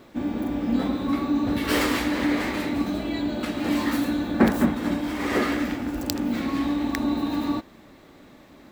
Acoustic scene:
cafe